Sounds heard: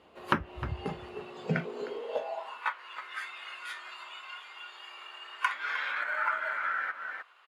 footsteps, vacuum cleaner